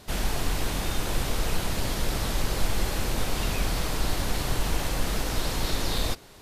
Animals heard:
Chestnut-sided Warbler, Ovenbird